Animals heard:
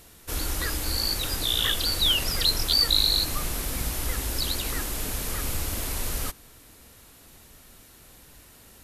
Erckel's Francolin, Eurasian Skylark